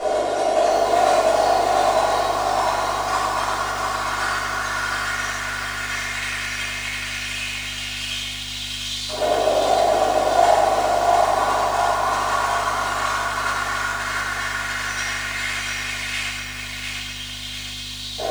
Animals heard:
Winter Wren